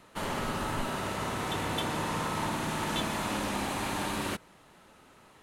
Construction Site
air-brakes, ambiance, city, construction-site, field-recording, reversing, Truck, unloading, workers-voices